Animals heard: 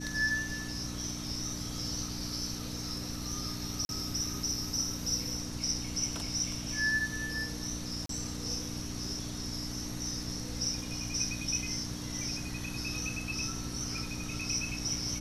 Great Antshrike, Undulated Tinamou, White-winged Becard, unidentified bird